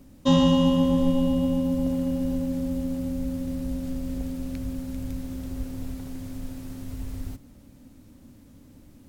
found spring hit
A metallic spring hit